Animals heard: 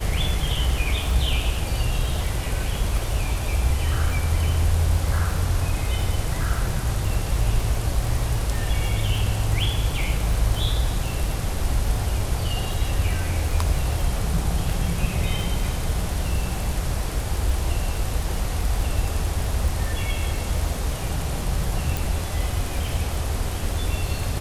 Baltimore Oriole, Red-bellied Woodpecker, Scarlet Tanager, Wood Thrush